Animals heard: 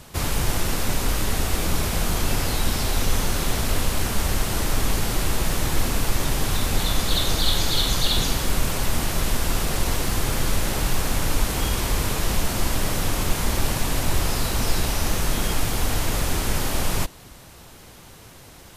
Black-throated Blue Warbler, Hermit Thrush, Ovenbird